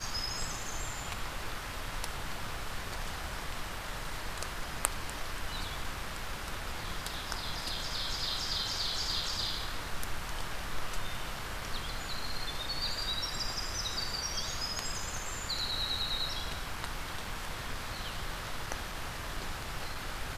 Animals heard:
Blue-headed Vireo, Ovenbird, Winter Wren